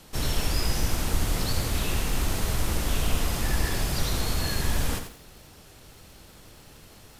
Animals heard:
Black-throated Green Warbler, Blue Jay, Red-eyed Vireo